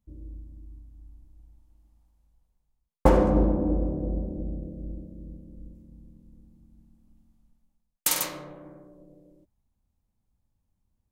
To make these sounds, I hit my knuckles onto a thin sheet of metal on a bookshelf. The last sound on the recording was also made by dropping a coin onto the same spot on the shelf.